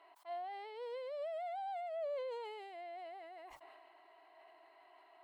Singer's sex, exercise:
female, scales